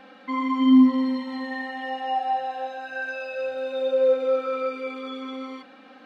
Spooky - Dramatic Violins. Logic Pro Samples processed with Valhalla Pitch Delay and Reverb.
Dramatic, Spooky, Glide, Sweeping, Violins, Glassy